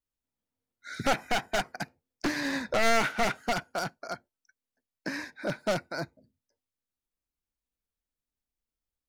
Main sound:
laughter